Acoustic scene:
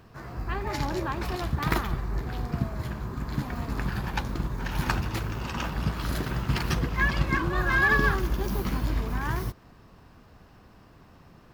residential area